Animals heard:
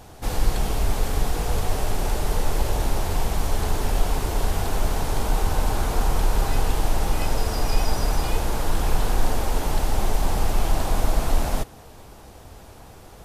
Red-breasted Nuthatch, Yellow-rumped Warbler